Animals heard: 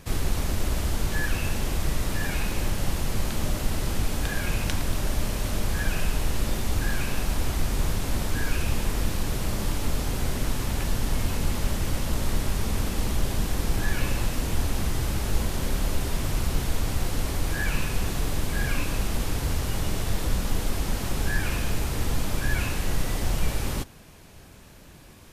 Blue Jay